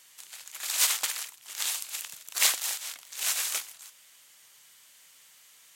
walking the leaves
Slow walking on dry leaves.
steps, walk, Panska, foot, walking, leaves, step, footsteps